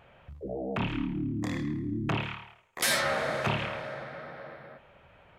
Robotic loop
a little loop, with synth drums and bass, made on ableton 5
drums, loop, synth